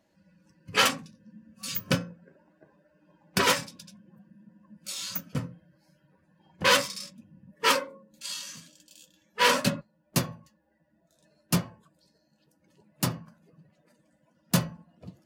heavy squeak
The sound of a mailbox making a screeching noise
door, h4nzoom, at875r, field-recording, mailbox, hinge, outdoors, xlr